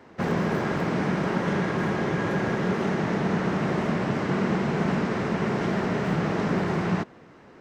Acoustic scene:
subway station